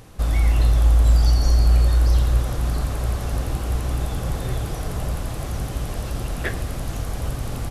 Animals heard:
Gray Catbird, Red-winged Blackbird